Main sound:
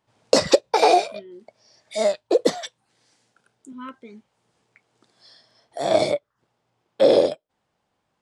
throat clearing